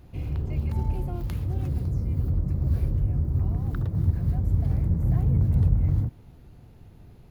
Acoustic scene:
car